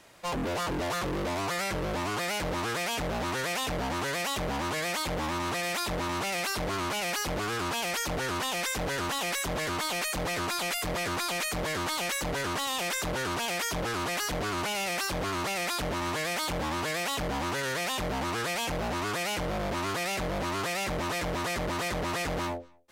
Electronic Noise #57
abstract, digital, electronic, scale, sci-fi, sfx